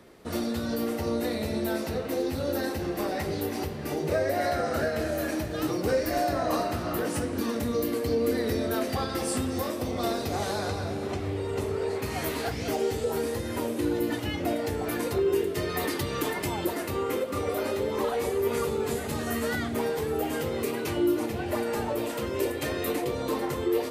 130615-caminhar mouraria santos populares lisboa
walking in mouraria during santos populares
mouraria, portugal, lisboa